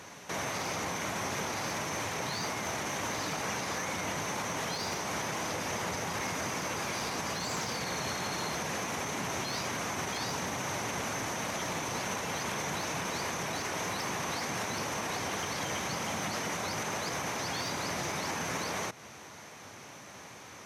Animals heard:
Gray-backed Camaroptera